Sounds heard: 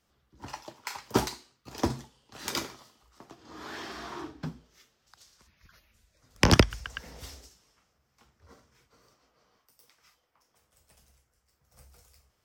keyboard typing, wardrobe drawer open close